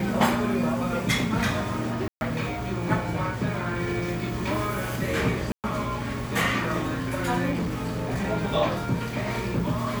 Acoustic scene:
restaurant